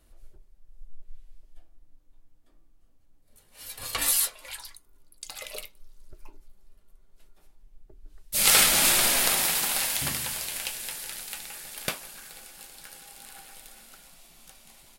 Sauna hiss / löyly
Water being thrown on the stones of an electric sauna stove.